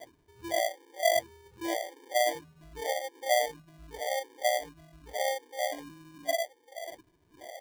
Spooky piano tune
Music I made in GarageBand for something called Victors Crypt. Use it to what you want.
I think this would be perfect for horror, creepy, scary stuff. Hope you like it.
fear, atmos, evil, phantom, frightful, film, terror, hell, bogey, haunted, scary, spooky, piano, suspense, delay, nightmare, ghost, sinister, Gothic, macabre, background-sound, terrifying, drama, dramatic, creepy, fearful, anxious, weird, horror, thrill